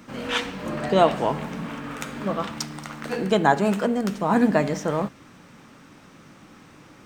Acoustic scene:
crowded indoor